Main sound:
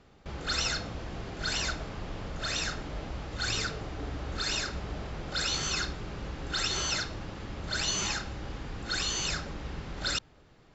slide rail